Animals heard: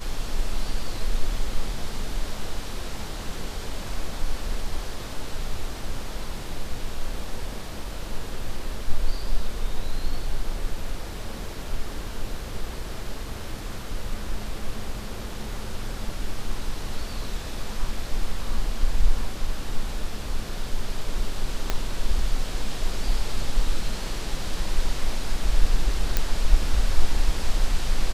Eastern Wood pewee